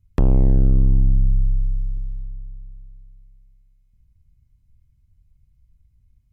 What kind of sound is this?
MAM ADX-1 is a german made analog drumbrain with 5 parts, more akin to a Simmons/Tama drum synth than a Roland Tr-606 and the likes.